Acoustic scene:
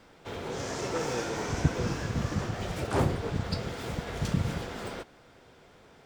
subway